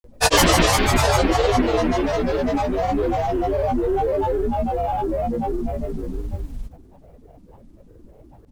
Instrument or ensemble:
clash cymbals